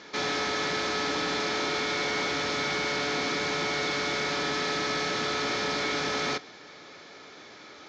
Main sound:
pump